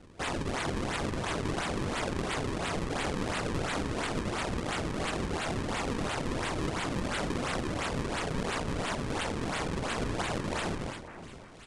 check your volume! Some of the sounds in this pack are loud and uncomfortable.
A collection of weird and sometimes frightening glitchy sounds and drones.
White noise created by importing an image into audacity as raw data.